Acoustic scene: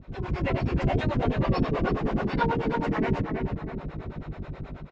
bus